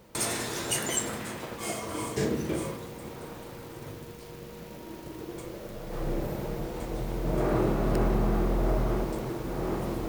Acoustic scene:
elevator